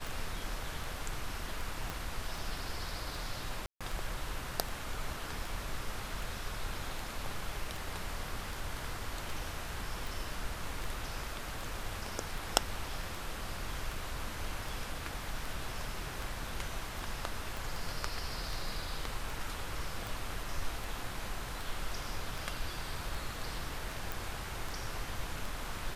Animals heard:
Pine Warbler, Unknown Mammal